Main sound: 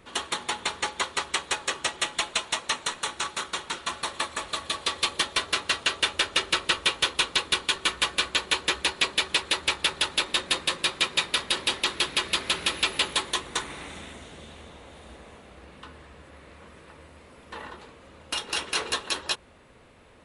jackhammer